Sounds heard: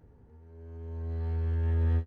bowed string instrument, musical instrument, music